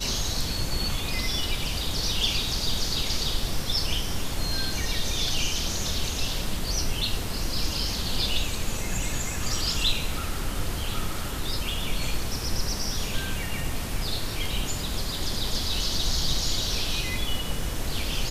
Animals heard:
American Crow, Black-and-white Warbler, Black-throated Blue Warbler, Black-throated Green Warbler, Mourning Warbler, Ovenbird, Red-eyed Vireo, Wood Thrush